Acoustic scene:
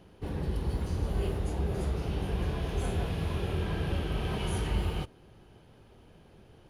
subway